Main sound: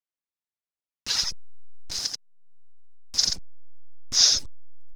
sniff